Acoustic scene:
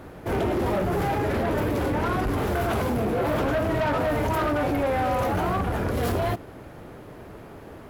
crowded indoor